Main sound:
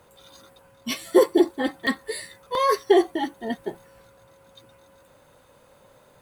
laughter